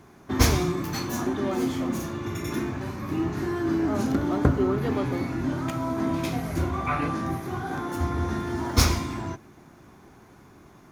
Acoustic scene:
cafe